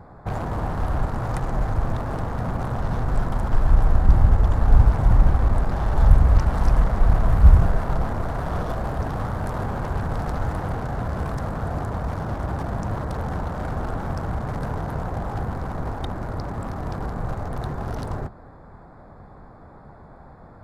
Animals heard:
Black-capped Chickadee